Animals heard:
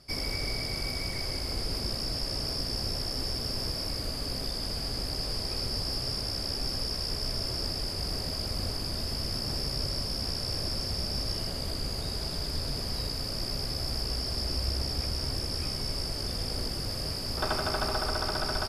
Pileated Woodpecker, unidentified bird